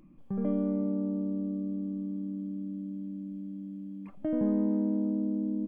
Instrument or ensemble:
electric guitar